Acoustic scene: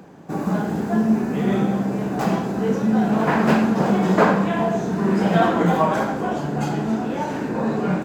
restaurant